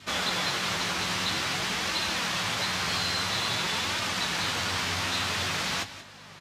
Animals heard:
Black-capped Chickadee, Ovenbird, Red Crossbill